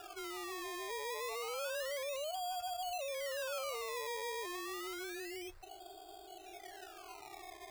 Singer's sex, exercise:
female, arpeggios